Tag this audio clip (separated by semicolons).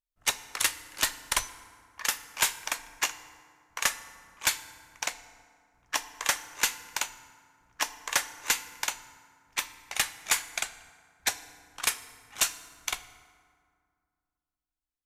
Bolt; Nagant; Action; Reload; Load; Mosin; Rifle